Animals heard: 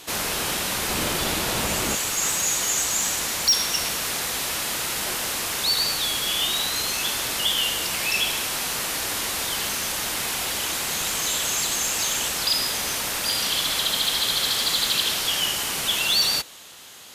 Black-and-white Warbler, Eastern Wood pewee, Hairy Woodpecker, Ovenbird, Red-eyed Vireo, Scarlet Tanager